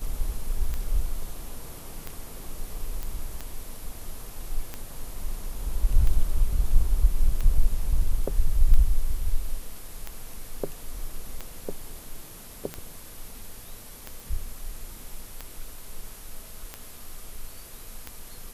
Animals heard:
Hawaii Amakihi